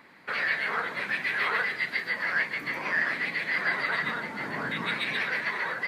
Сroaking frogs in the river. Recorded in Krasnodar Krai, south of the Russia, Black Sea coast. April 2016.
Krasnodar Krai is located in the southwestern part of the North Caucasus and borders with Rostov Oblast in the northeast, Stavropol Krai and Karachay-Cherkessia in the east, and with the Abkhazia region (internationally recognized as part of Georgia) in the south. The Republic of Adygea is completely encircled by the krai territory. The krai's Taman Peninsula is situated between the Sea of Azov in the north and the Black Sea in the south. In the west, the Kerch Strait separates the krai from the contested Crimean Peninsula, internationally recognised as part of Ukraine but under de facto Russian control. At its widest extent, the krai stretches for 327 kilometers (203 mi) from north to south and for 360 kilometers (220 mi) from east to west.